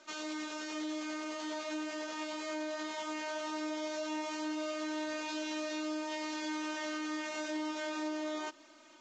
Shadow Maker-Dining Room
What awaits you in the Dining Room?
What you hear is the sound of an old mystic Engine, or something else, i don´t know. I made it with Audacity. Use it if you want, you don´t have to ask me to. But i would be nice if you tell me, That you used it in something.
Ambiance, Ambient, Cinematic, Engine, Entrance, Evil, Film, Horror, Light, Maker, Movie, Nightmare, Spooky